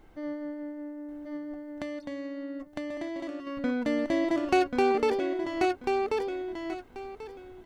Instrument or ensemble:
acoustic guitar